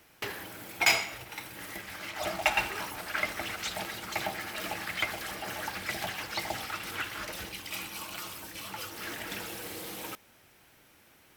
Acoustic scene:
kitchen